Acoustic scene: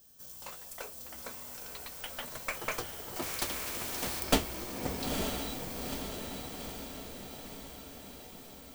kitchen